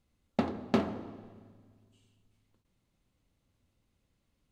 HAND DRUM LARGE DOUBLE HIT
Double hit.
Reverb added.
hand-drum, drum, large, percussion